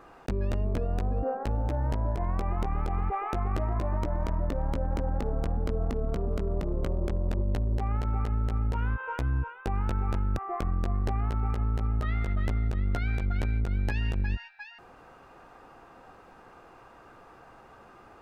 Funky Synth Music Loop at 128 BPM Key of E. From an original composition.
Synth, Drums, Bass, Loop, BPM, Funky, 128, Music